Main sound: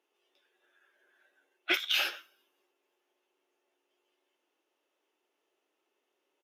sneeze